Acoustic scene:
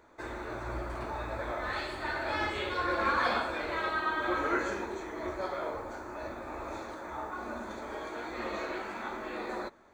cafe